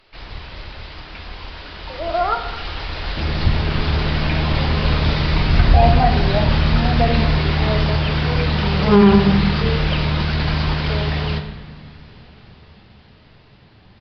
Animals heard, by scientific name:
Tettigonia viridissima